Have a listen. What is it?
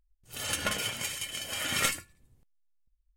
the language of representation surrounding field recording obscures the creative and constructive elements of the process. to record is, in many ways, to make; to think the process of field recording as a one-to-one, direct correspondence between image and reality does not help us understand the real nor the image.
Crate Digging. this field recording was made by dragging the metal cover of a drainage ditch over the hole it covered. the tascam dr100 mkii built-in microphone was 6 inches away from the metal and held at a right angle to the surface. i moved the microphone slowly as i dragged the metal cover. the microphone was set to record in the 'unidirectional' mode. it was then mixed lightly in Logic Pro X.